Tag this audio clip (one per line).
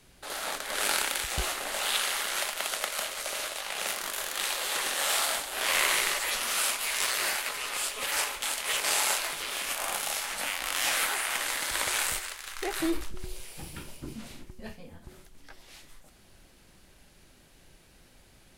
cardboard
creased
horror
strange